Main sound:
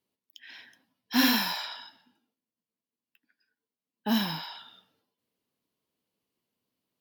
sigh